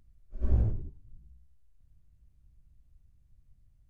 Wing Flap Heavy (prototype)
A wing flap! A heavy~wing~flap (attempt)!
Recorded using:
Paper and flap it near the mic
Editor:
Audacity
dragon-wing, flying-beast, flying, wind, flying-dragon, heavy-wing, gust